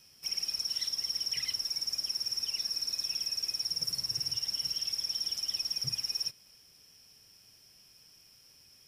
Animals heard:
Sulphur-breasted Bushshrike, White-browed Sparrow-Weaver